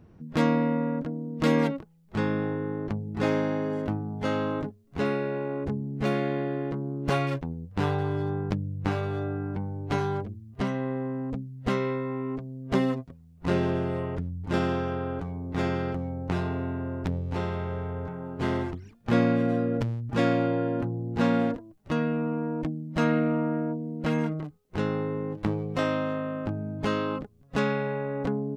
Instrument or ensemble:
acoustic guitar